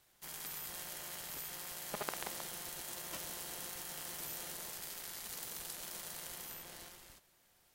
Phone transducer suction cup thing on various places on the laptop while running, opening windows, closing windows, etc.
buzz, electricity, electro, hum, magnetic, transducer